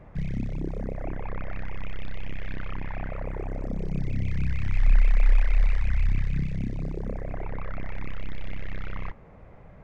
cine rotor6
made with vst instruments